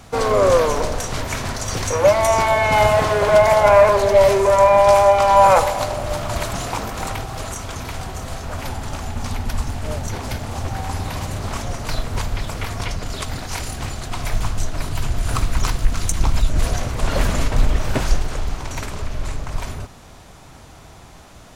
Horse Carriage Through Edfu Egypt
Horse carriage ride through streets of Edfu Egypt
carriage, coach, ambient, ride, temple, soundscape, Nile, city, streets, field-recording, crowd, ambience, traffic, equine, atmosphere, horses, clip, ambiance, hooves, Egypt, Arabic, general-noise, clop, urban, horse, buggy, street, Edfu, people, noise